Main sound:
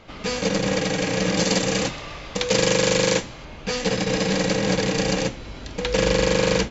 slide rail